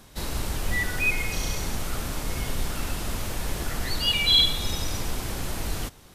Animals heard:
American Crow, Eastern Wood pewee, Pine Warbler, Wood Thrush